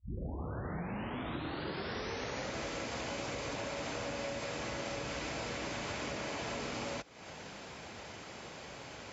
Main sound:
fan